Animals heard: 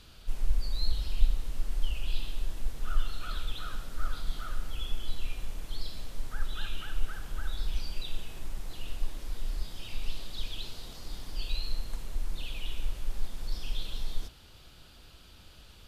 American Crow, Ovenbird, Red-eyed Vireo